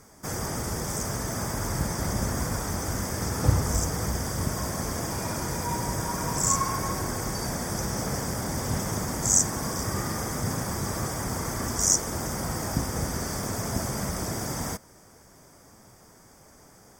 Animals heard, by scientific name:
Chorthippus brunneus